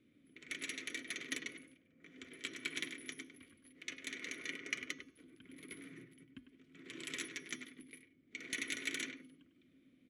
Scraping, jiggling and shaking a looped chain attached to the metal leg on a picnic table.
chain-link, chains, metal-chains, scrape